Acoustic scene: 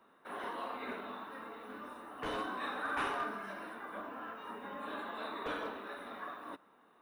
cafe